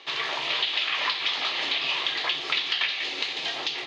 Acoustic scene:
restroom